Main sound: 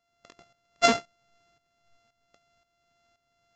sneeze